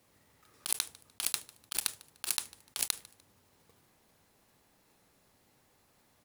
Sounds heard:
camera, mechanisms